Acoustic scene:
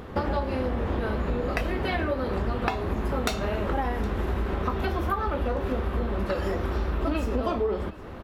restaurant